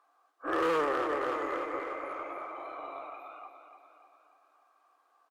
female growl1
Zombie-like, drawn out roar by a female. Recorded and performed by myself.